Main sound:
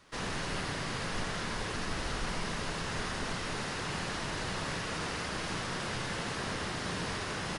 stream or river